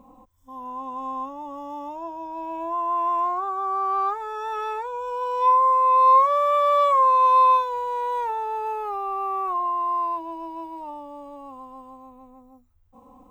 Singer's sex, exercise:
male, scales